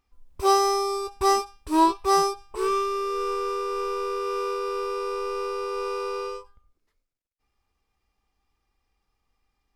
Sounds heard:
harmonica, musical instrument, music